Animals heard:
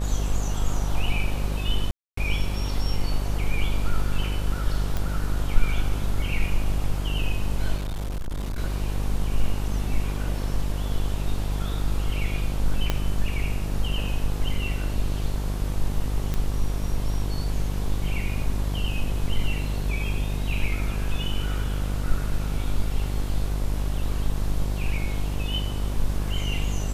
American Crow, American Robin, Black-and-white Warbler, Black-throated Green Warbler, Eastern Wood pewee, Scarlet Tanager